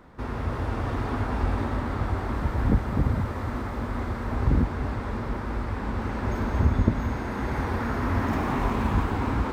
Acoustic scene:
street